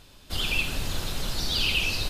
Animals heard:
American Robin, Red-eyed Vireo